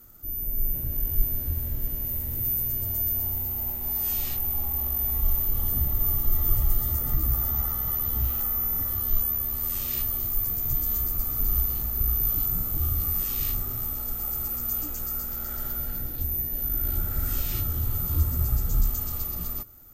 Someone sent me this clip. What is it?
Synthesized industrial background sound.